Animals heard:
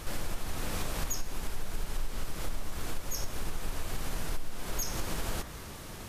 Red Squirrel